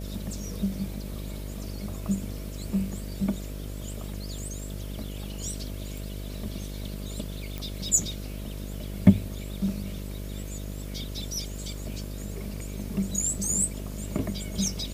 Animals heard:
Red-cheeked Cordonbleu, Scarlet-chested Sunbird